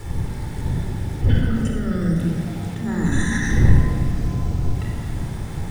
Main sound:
throat clearing